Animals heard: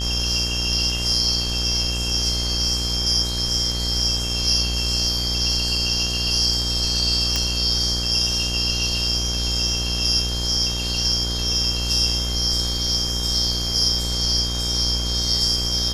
Amazonian Motmot, Hauxwell's Thrush